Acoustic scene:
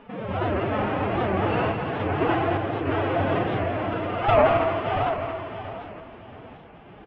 crowded indoor